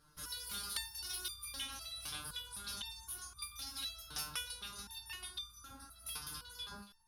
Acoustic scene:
kitchen